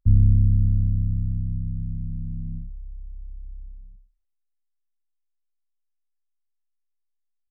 Some self-made 808s using various synthesizers.